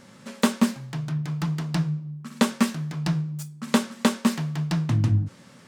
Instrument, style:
drum kit, neworleans